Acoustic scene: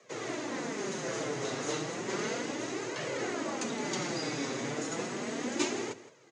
restaurant